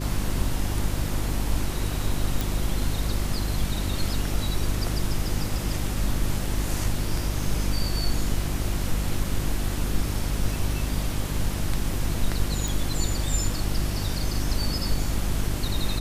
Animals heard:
Black-throated Green Warbler, Golden-crowned Kinglet, Winter Wren